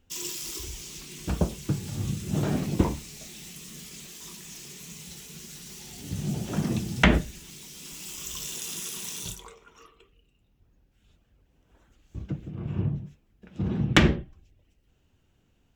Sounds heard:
running water, wardrobe drawer open close